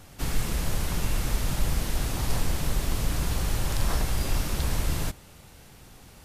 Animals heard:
Black-throated Green Warbler, Red-breasted Nuthatch